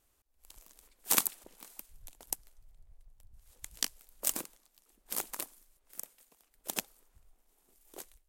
pine-forest--ww2-soldier--jumps--twigs
Soldier in World War II gear moving (mainly jumping) in a Finnish pine forest. Summer.
field-recording, forest, soldier, branches, metal, grass, rustle, foley